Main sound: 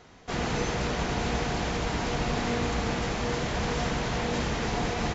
fan